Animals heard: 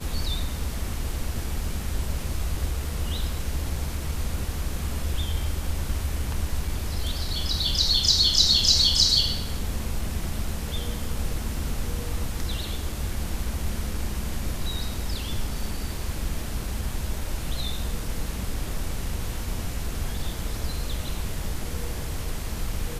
Black-throated Green Warbler, Blue-headed Vireo, Ovenbird